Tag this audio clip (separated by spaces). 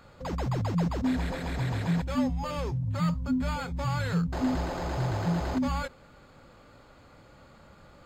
beat mix